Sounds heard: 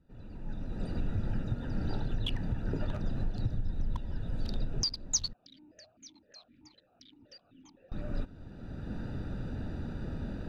chirp and tweet, bird, wild animals, animal, bird vocalization and bird call and bird song